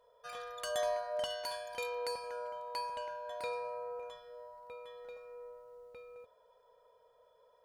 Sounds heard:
wind chime, chime, bell